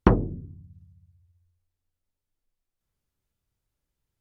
Shaman Hand Frame Drum 15
Shaman Hand Frame Drum
Studio Recording
Rode NT1000
AKG C1000s
Clock Audio C 009E-RF Boundary Microphone
Reaper DAW
hand, percs, percussive, sticks